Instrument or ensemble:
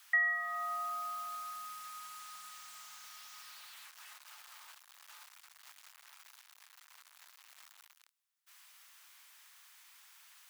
vibraphone